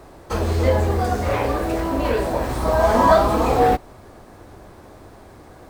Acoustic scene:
cafe